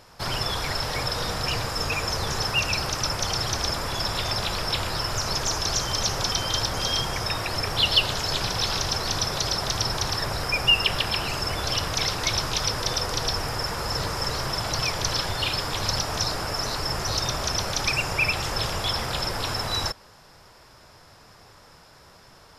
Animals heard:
Tawny-flanked Prinia